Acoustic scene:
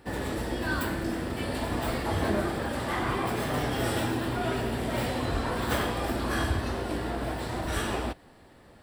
crowded indoor